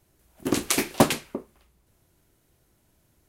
A body falling to a wood floor, natural reverberation present.